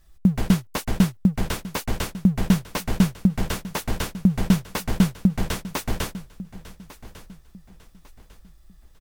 Drum Machine-Like Loop
This sounds kinda like a drum machine. I created in Audacity by generating various chirps and noises and editing them. It is 120 BPM.